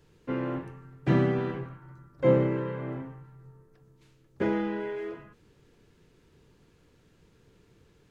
piano charge 8
Playing hard on the lower registers of an upright piano. Mics were about two feet away. Variations.
piano, play-hard, low-register, doom